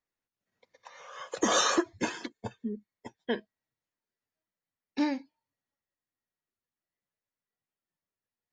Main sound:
cough